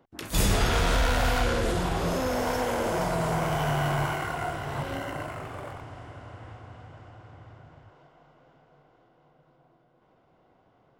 This is a sound that i've crafted mainly for video games
was created in ableton with some vocals i recorded.
stacked and pitched down and up.